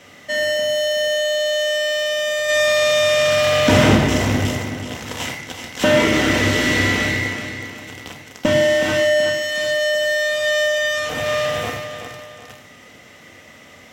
The file name itself is labeled with the preset I used.
Original Clip > Trash 2.